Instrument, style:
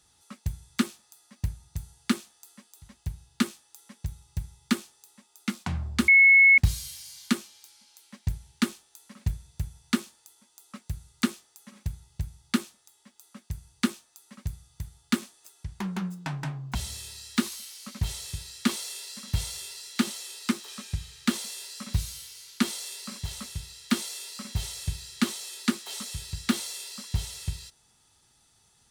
drum kit, funk